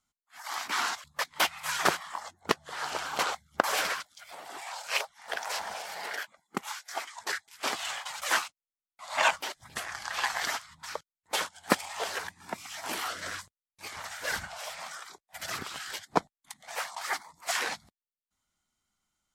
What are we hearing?
189230 starvolt shuffling-3-front (EDITED LOUD VERSION)
shuffling, foot-scrapes, concrete-scrapes, shoe-scuffs